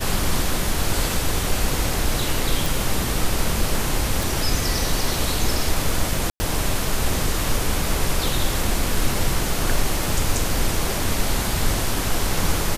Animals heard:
Blue-headed Vireo, Canada Warbler